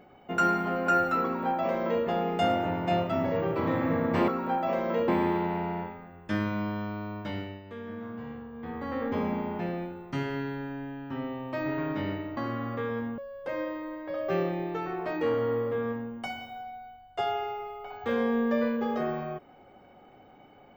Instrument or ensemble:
solo piano